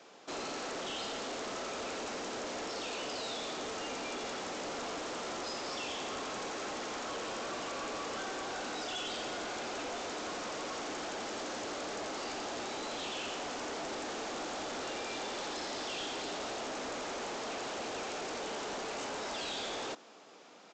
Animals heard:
Red-eyed Vireo, Red-winged Blackbird